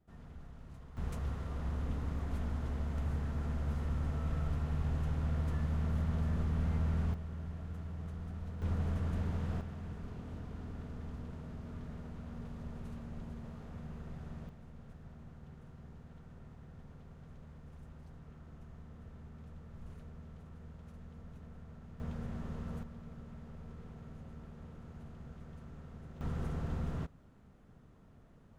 Thailand truck van int driving consistent fast speed boomy tone
Thailand, driving, truck, int, van, fast, field-recording